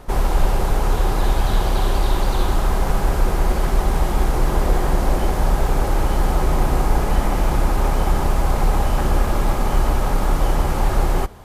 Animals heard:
Ovenbird